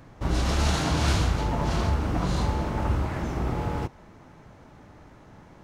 Thailand Karon skyline day from 2nd floor balcony distant traffic haze and construction banging